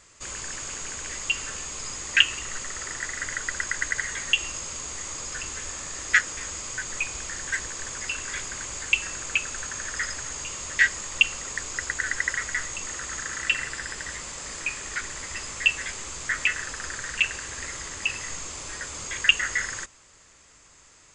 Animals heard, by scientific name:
Boana bischoffi, Sphaenorhynchus surdus